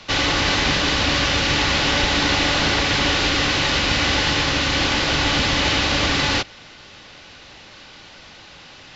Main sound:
fan